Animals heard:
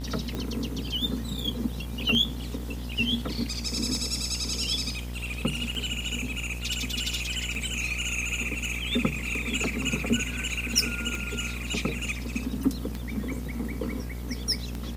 Green Woodhoopoe, Mariqua Sunbird, Red-headed Weaver, Slate-colored Boubou, White-browed Robin-Chat